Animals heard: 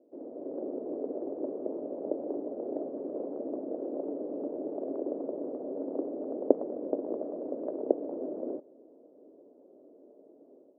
Blackburnian Warbler, Red-eyed Vireo